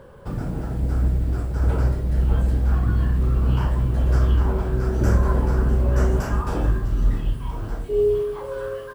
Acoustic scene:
elevator